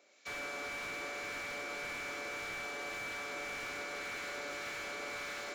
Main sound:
pump